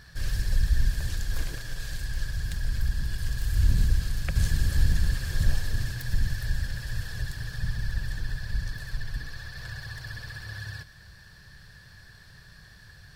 Autumn is a time for slowing down and allowing yourself time for reflection and contemplation. The accomplishments and mistakes from the previous year. Especially if you make it a habit of getting out all year long and exploring nature, Autumn can be a much-needed change in sensory soundscape. .after a busy Spring listening to the many different Warblers which come to visit and a busy Summer immersed in the BUSY sounds of life----both human and natural----Autumn's subtle, quiet muted soundscape can be almost like a re-birth for the ears and the soul. The insects, which had taken over center stage since August, are still singing---though now with a quieter volume and a more even sleep and though-inducing tempo........Brisk winds from the north can be heard more clearly now----swishing, rustling the weedy, tan edges of fields..... hinting at the bite of much colder masses of Canadian air waiting on deck for their turn in the months of November, December and January...